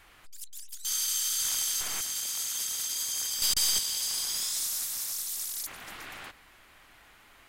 a drone breaking through a squeaky wavering panning frontline; done in Native Instruments Reaktor and Adobe Audition